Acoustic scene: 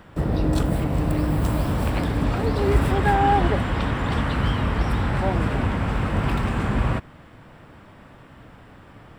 residential area